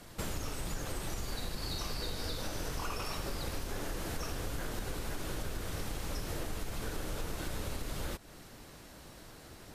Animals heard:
Black-throated Blue Warbler, Blackburnian Warbler